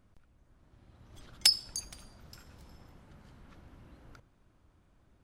Glass Smash 4
One of the glass hits that I recorded on top of a hill in 2013.
I also uploaded this to the Steam Workshop:
break, crack, breaking, glass, shards, smashing, crunch, shatter, broken, smash, bottle, hit, fracture